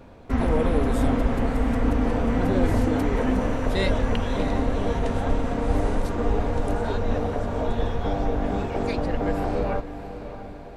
TC2000.08.Cabalen.LaRadio
Howling engines far away.
Diego (my partner at car-races, likes to chat and make friends) finally found someone to chat endless with: "The-Commentator-That-Only-Speaks-Boludeces”
A tiny drummer (thanks ERH) or a butterfly trapped inside (thanks HammerKlavier) my telephone
car, field-recording, male, race, signal, sound, speech, zoomh4